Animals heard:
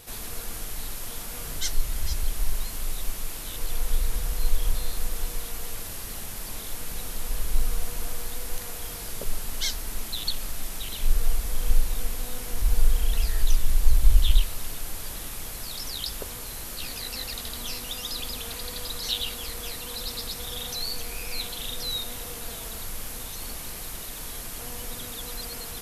Eurasian Skylark, Hawaii Amakihi, Warbling White-eye